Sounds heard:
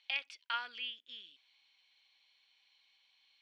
female speech and woman speaking, speech, human voice